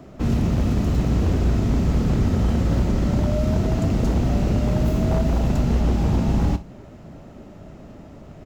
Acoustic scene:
subway